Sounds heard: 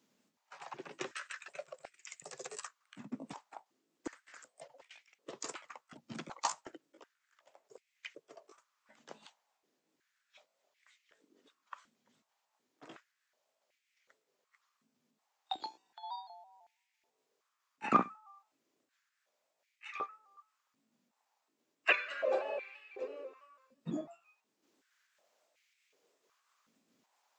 keyboard typing, phone ringing